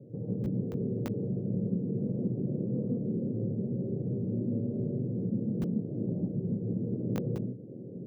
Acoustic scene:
subway